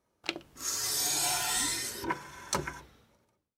We were so intrigued by the sound that we felt we had to record it. However, the only mics in our collection with enough gain to capture this extremely quiet source were the Lawson L251s with their tube gain stage. Samples 15 and 16, however, were captured with a Josephson C617 and there is a slightly higher noise floor. Preamp in all cases was a Millennia Media HV-3D and all sources were tracked straight to Pro Tools via Frontier Design Group converters. CD deck 'played' by Zach Greenhorn, recorded by Brady Leduc.